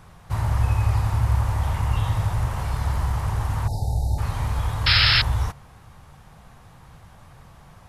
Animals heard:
Gray Catbird